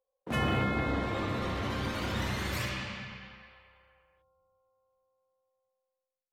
Chime of Doom
Big orchestral Chime playing C key with other instruments.
dark, doom, orchestra, effect, short, hit, low, movie, violins, chimes, cinematic, scary, chime, symphonic, tense, orchestral, bend-up, massive, up, strings, sting, film, accent